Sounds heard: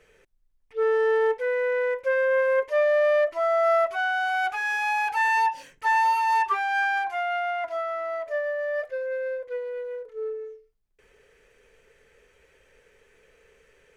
wind instrument and woodwind instrument, musical instrument, music